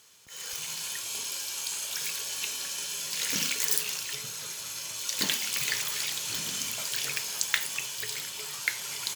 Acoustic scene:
restroom